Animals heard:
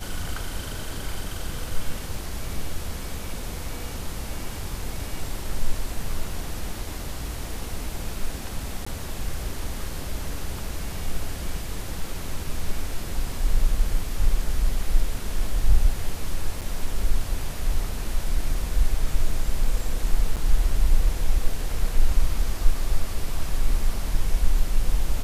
Red Squirrel, Red-breasted Nuthatch